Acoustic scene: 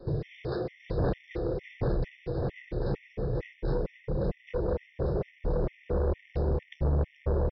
elevator